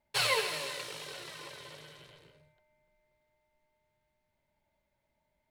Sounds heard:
sawing, tools